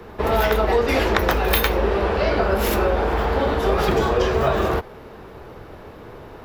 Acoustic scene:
restaurant